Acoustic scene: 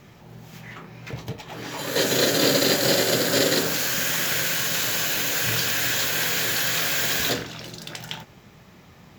restroom